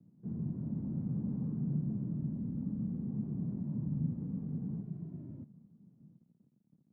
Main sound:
car